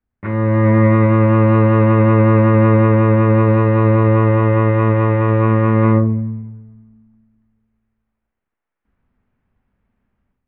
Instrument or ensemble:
cello